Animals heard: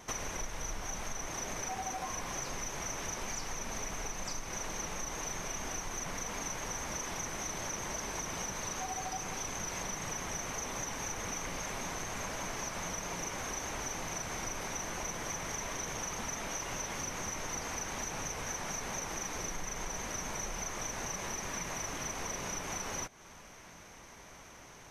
Tropical Boubou